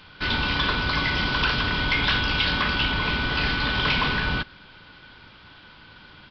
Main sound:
pump